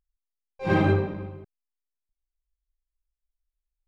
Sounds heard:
musical instrument, music